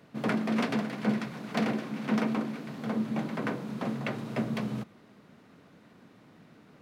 Raindrops on window sill 5 (close)
raindrops, weather, dripping, nature, ambience, windowsill, raining, drip, drops, droplets, wet, water, Rain